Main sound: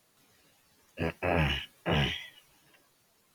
throat clearing